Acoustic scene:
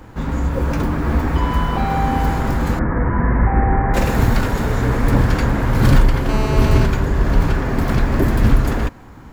bus